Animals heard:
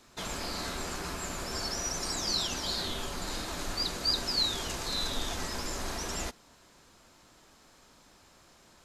Rufous-collared Sparrow, Yellow-backed Oriole